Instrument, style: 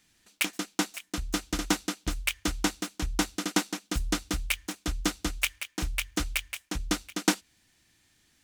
drum kit, latin